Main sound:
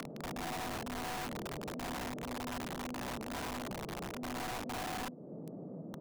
slide rail